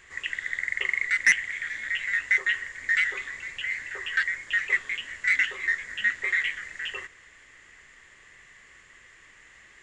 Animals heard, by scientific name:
Boana bischoffi, Boana faber, Leptodactylus latrans, Sphaenorhynchus surdus